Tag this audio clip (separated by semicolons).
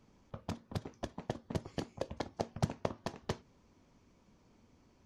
Reaper; Audio1; Variety